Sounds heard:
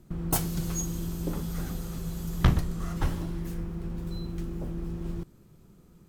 bus, engine, motor vehicle (road), vehicle